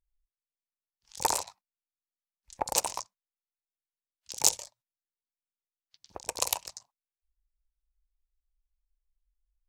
Dice (6) in cup in hand
The name describes what it is: eg. Dice (3) in cup on table = Three dice are put in a cup which stands on a table.
The sounds were all recorded by me and were to be used in a video game, but I don't think they were ever used, so here they are. Take them! Use them!
game, foley, yatzy, die, dice